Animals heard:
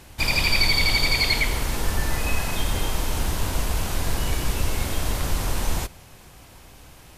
American Robin, Hermit Thrush